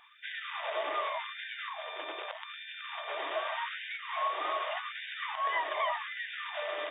radio reception noise with alien girls voices modulations
electronic algorithmic sonic objects
radio-astronomy, exomusicology, alien-voices, sonic-object, alien-girl